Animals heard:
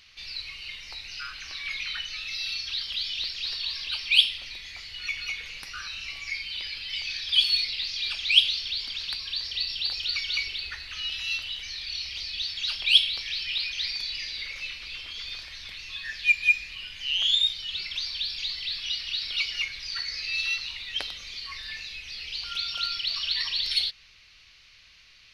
Hawaii Amakihi, Iiwi, Red-billed Leiothrix